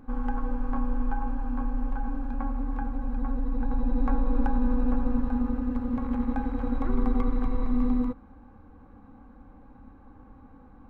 sort of glitched suspense ambiance
ambience, ambient, atmosphere, backgroung, drone, electro, experiment, film, glitch, illbient, pad, scary, sci-fi, score, soundscape, soundtrack, suspense, tense, tricky